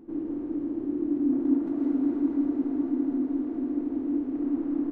EZERBEE DEEP SPACE DRONE AA
This sample is part of the "EZERBEE DEEP SPACE DRONE A" sample pack. 4 minutes of deep space ambiance. The sound was send through the Classic Verb from my TC Powercore Firewire.
drone, effect, electronic, reaktor, soundscape, space